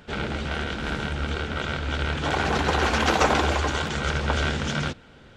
Passing Chairlift Tower
Riding through the chairlift tower.